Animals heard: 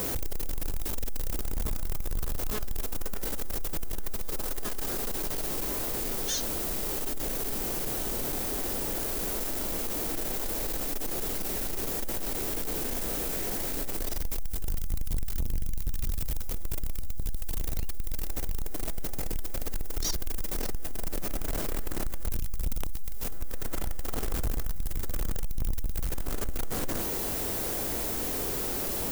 Hawaii Amakihi